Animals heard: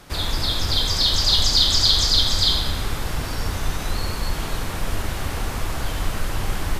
Black-throated Green Warbler, Eastern Wood pewee, Ovenbird